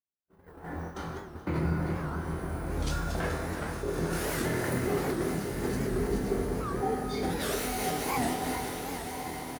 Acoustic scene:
elevator